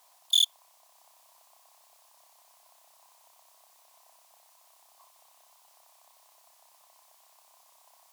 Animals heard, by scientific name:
Eugryllodes pipiens